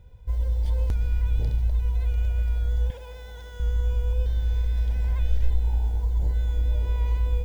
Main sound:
mosquito